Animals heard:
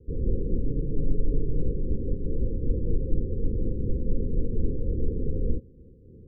Ovenbird